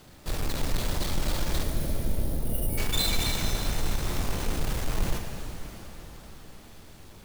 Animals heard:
Hermit Thrush, Ovenbird